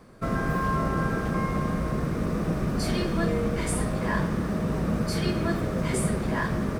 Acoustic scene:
subway